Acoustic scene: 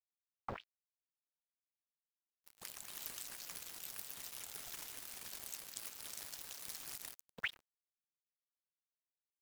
restroom